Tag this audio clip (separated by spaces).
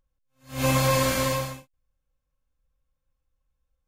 abletonlive granular maxmsp phasevocoding soundhack time-stretched upliftmid1